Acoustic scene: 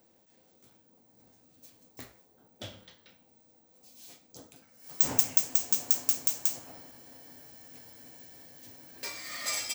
kitchen